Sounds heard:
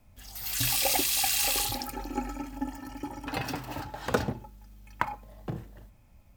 sink (filling or washing), water tap and faucet, domestic sounds and home sounds